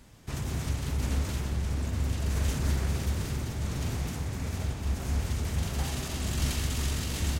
Riding an elevator at a construction site in Moscow, up & down (stereo MS decoded)
Riding an workers utility elevator at a huge construction site in Moscow, up & down, with a stop to let in some workers. A bit of elevator-operator's & worker talk is also there.
MS stereo recording made with Sennheiser MKH-418S & Sound Devices 788T - decoded to plain stereo.